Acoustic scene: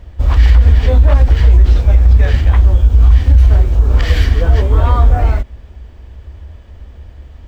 crowded indoor